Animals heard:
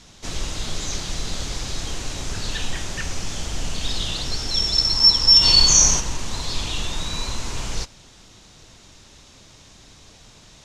American Robin, Black-throated Green Warbler, Common Yellowthroat, Eastern Wood pewee, Red-eyed Vireo